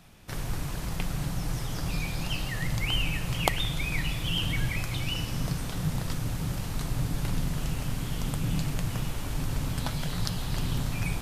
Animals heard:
Chestnut-sided Warbler, Mourning Warbler, Rose-breasted Grosbeak